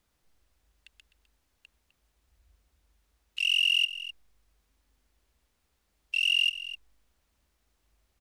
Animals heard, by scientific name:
Oecanthus pellucens